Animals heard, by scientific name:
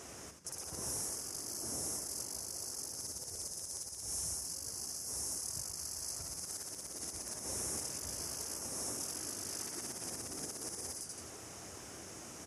Amphipsalta cingulata